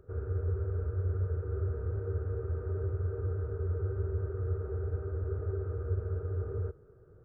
ps Noisepad
Noise made in Paulstretch from who knows what. At the very end, slight tones emerge.
deep, drone, hum, noise, Paulstretch, warm